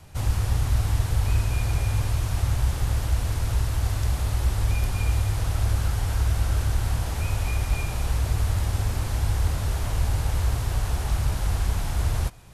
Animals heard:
Tufted Titmouse